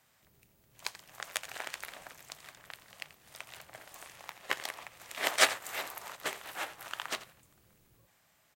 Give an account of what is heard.
Walking on gravel: walking, jogging, running on gravel. Sand and stone movement.
run, running